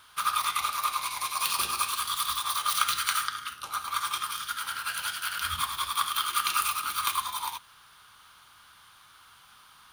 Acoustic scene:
restroom